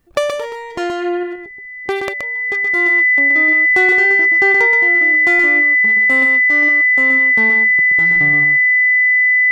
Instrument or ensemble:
acoustic guitar